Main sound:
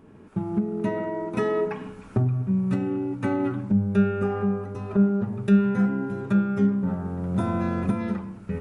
guitar